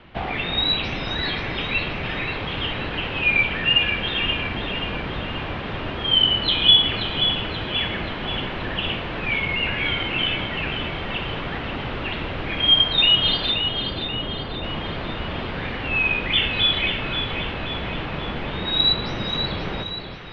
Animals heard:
Black-headed Grosbeak, Common Raven, Hermit Thrush